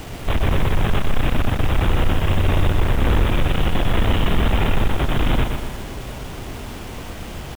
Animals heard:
Red-eyed Vireo